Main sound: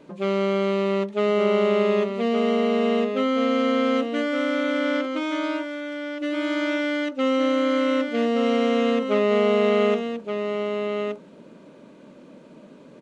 saxophone